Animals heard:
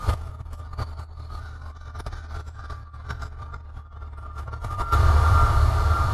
American Crow, Canada Goose, Red-winged Blackbird